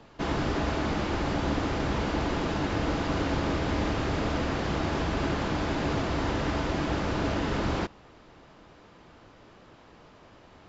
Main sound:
fan